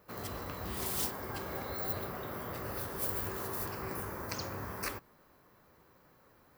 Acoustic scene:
park